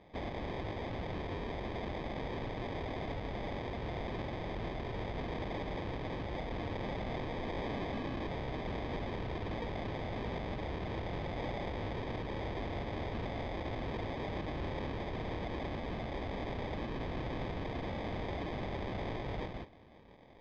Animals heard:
Black-capped Chickadee, Gray Catbird, unidentified bird